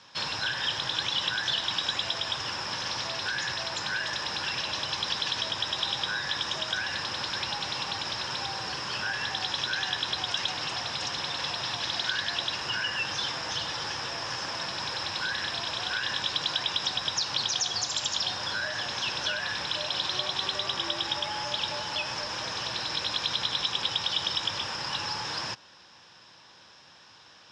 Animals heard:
Variable Sunbird